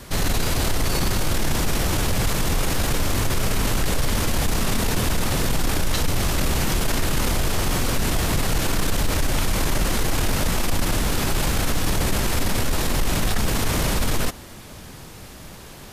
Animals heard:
Winter Wren